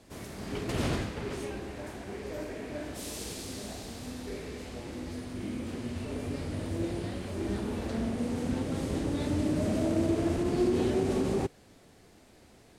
Medellin Metro Busy Frequent Walla AmbiX
Ambience and walla from a Medellin's metro station with frequent trains passing by AmbiX Recorded with Zoom H3-VR.
Busy-Subway, Walla, Ambience, Crowd, Metro, Waiting-Subway